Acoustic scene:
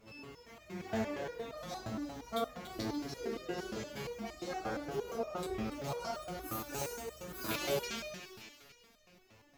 restaurant